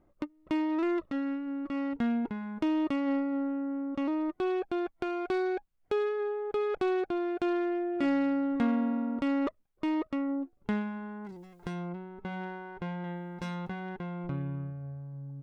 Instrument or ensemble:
acoustic guitar